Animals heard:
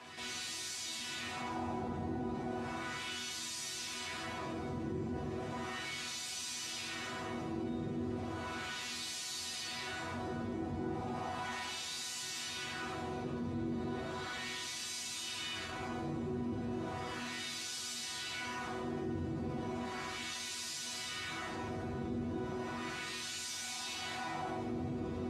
Hairy Woodpecker, Hermit Thrush, Ovenbird